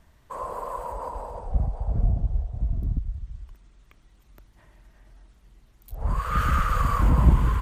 Wind long
wind breeze swoosh air gust
air, breeze, gust, swoosh, wind